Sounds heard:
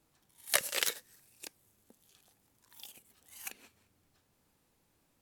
chewing and mastication